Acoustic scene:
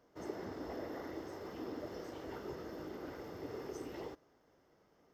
subway